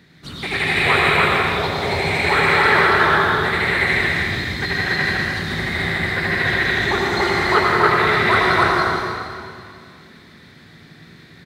Croaking frogs or toads. Swamp in the city park.
Recorded: 2015-06-25
Recorder: Tascam DR-40